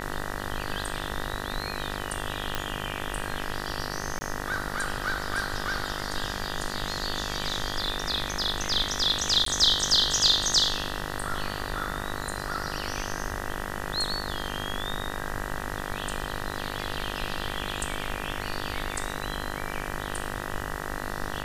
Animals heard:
American Crow, Black-throated Blue Warbler, Blue Jay, Eastern Wood pewee, Ovenbird, Red-eyed Vireo, Rose-breasted Grosbeak, Veery